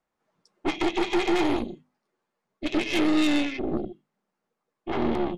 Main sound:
throat clearing